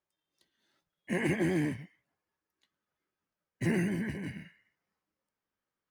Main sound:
throat clearing